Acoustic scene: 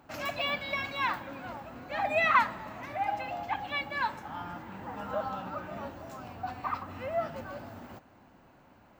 residential area